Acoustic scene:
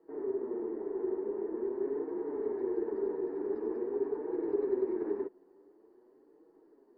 street